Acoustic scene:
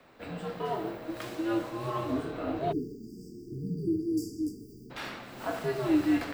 cafe